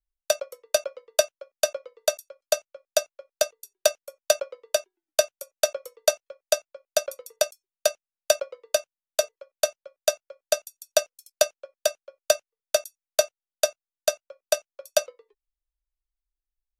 135-more cowbell
A bunch of Cowbells and 1 Cow Bell etc..
bell, cow, cowbell, loop